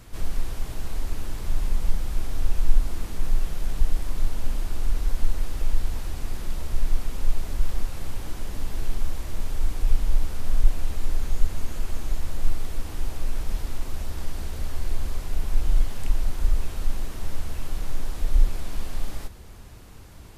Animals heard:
Black-and-white Warbler, Ovenbird